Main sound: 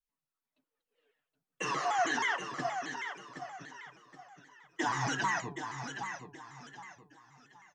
cough